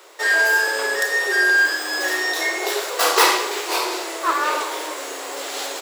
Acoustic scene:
restaurant